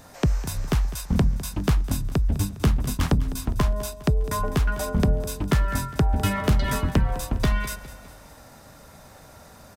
In Your Sink 125bpm 16 Bars
Beat loop with sample. Do you know where your organs are?
Beats, Loops, mixes, samples